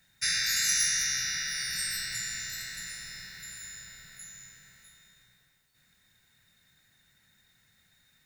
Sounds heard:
chime, bell